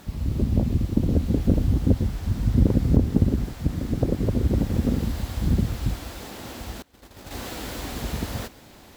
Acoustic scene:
park